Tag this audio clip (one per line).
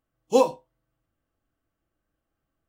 shout
shouting